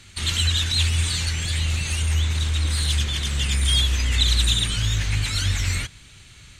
Ambi - Birds on electrical lines with passing cars - binaural stereo recording DPA4060 NAGRA SD - 2012 01 10 Austin
This is a binaural audio recording, so for most true to nature audio experience please use headphones.
passing, texas, SD, Many, Ambi, 4060, Austin, birds, DPA, ambiance, binaural, NAGRA, cars